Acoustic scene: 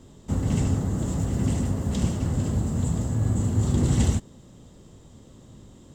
bus